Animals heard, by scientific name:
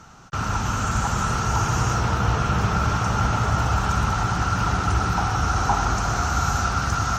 Magicicada cassini